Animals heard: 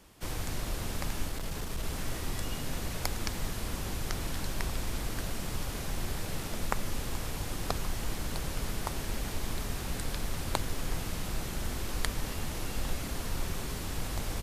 Hermit Thrush